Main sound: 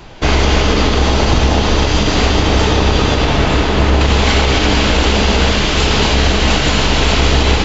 fan